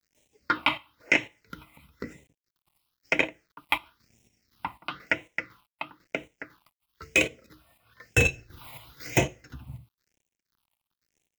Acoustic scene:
kitchen